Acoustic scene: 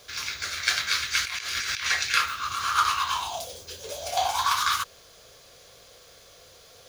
restroom